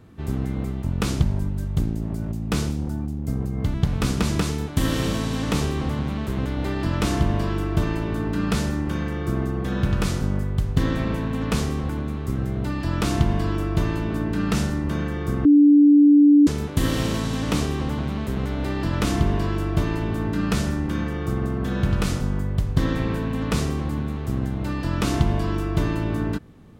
A rather bouncy instrumental. Good for news, science, documentaries, etc. Hope you like. Enjoy!